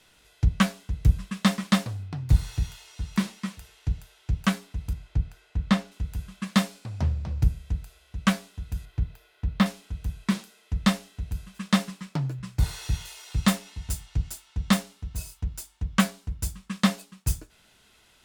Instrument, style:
drum kit, rock